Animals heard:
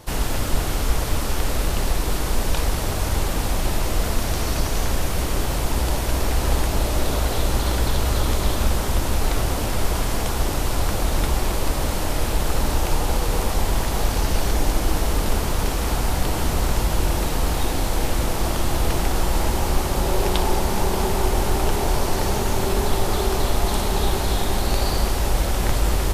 Black-throated Blue Warbler, Ovenbird